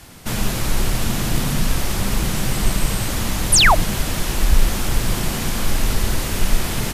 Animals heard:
Golden-crowned Kinglet, Western Tanager